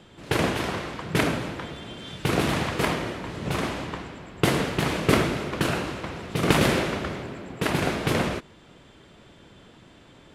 ITs a sample of people celebrating Diwali but bursting crackers, but it can get away as a GunShot sound....Recorded using a Zoom H4N.